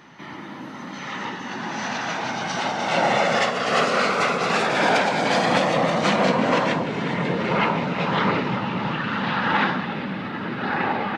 An FA18 aircraft coming in to land.